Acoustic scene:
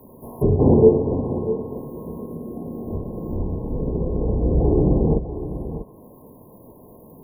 elevator